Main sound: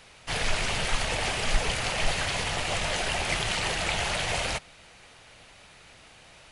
stream or river